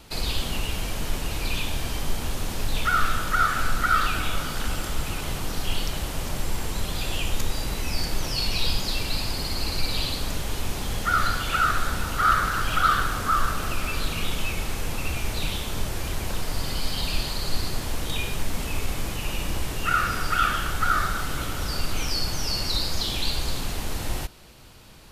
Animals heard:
American Crow, American Robin, Cedar Waxwing, Louisiana Waterthrush, Pine Warbler, Red-eyed Vireo